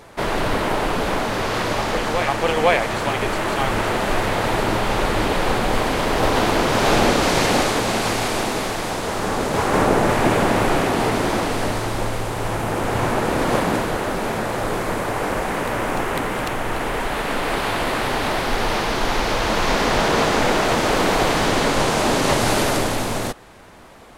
I made a few attempts to simulate a stereo beach scene. I copied the file, lowered the volume, swapped the channels offset by half a second (too much) and then mixpasted back over original (with lowered gain as well). Aside from the obvious delay on the human voices and obvious sounds, it seems to have worked good enough for me.
surf, waves, beach